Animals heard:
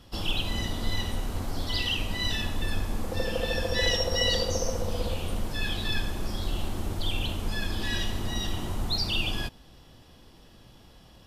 Blue Jay, Pileated Woodpecker, Red-eyed Vireo